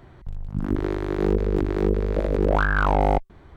sherman cable57
I did some jamming with my Sherman Filterbank 2 an a loose cable, witch i touched. It gave a very special bass sound, sometimes sweeps, percussive and very strange plops an plucks...
dc, electro, sherman, filter, phat, touch, cable, current, analog, analouge, noise, ac, fat, filterbank